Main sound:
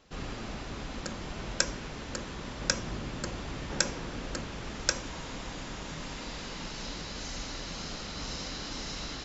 valve